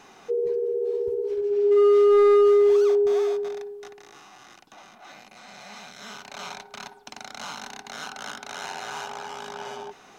granulated plastic rub
unicel frotado con cable generando feedback, tiene un feedback más grave - medioso y un grano de unicel un poco más separado